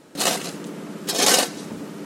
Machine loop 11
Various loops from a range of office, factory and industrial machinery. Useful background SFX loops
factory, print, machine, office, sfx, loop, industrial, plant, machinery